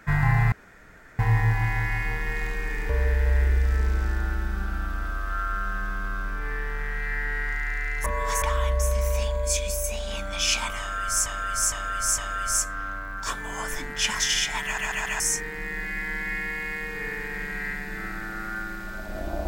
Already here...
Track I did on FLStudio.
Attribrutions:
I mostly do music,but have made some pretty bizzare soundscapes.
Creepy, ect, Horror, Scary